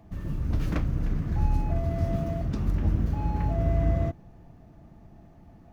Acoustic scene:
bus